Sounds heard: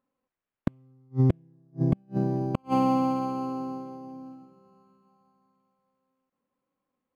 guitar, plucked string instrument, musical instrument, music